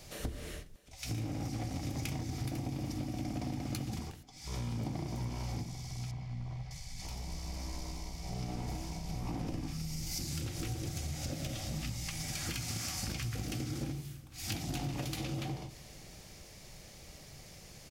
Dragging furniture
Check out my first game on Playstore:
floor, squeaky, stone, open, tiled, sliding, dragging, furniture, chair, squeeky, wooden, close, slide, drag, closing, wood, door